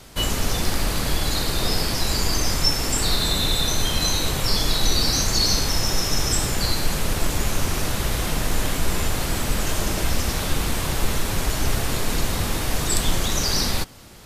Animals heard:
Black-capped Chickadee, Golden-crowned Kinglet, Hermit Thrush, Magnolia Warbler, Pine Warbler, Winter Wren